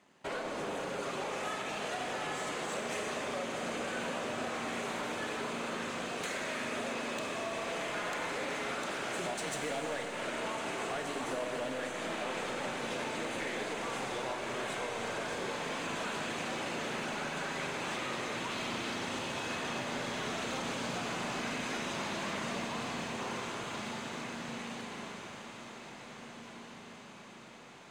Gripen bombingrun1
This a simulated bombing run performed by the Swartkops aAFB in Pretoria South Africa. Recorder used: Philips DVT5000-00
air-force, artillery, bang, boom, Jet, Military, South-africa